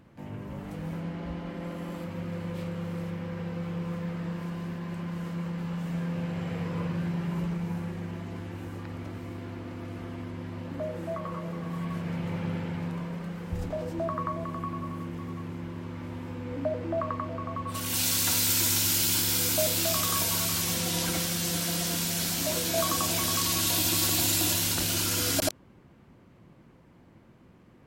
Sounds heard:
microwave, phone ringing, running water